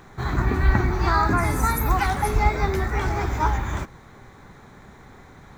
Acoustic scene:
park